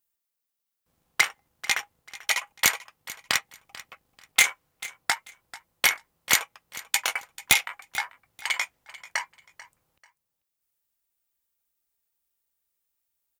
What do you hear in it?
Ceramic mugs being clinked together. Useful for those moments of "cheers!" Also probably useful for general mug handling noises if someone is carrying multiple empty mugs with one hand.
cheers, clink, mug, mugs